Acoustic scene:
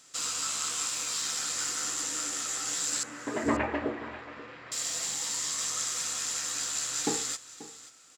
restroom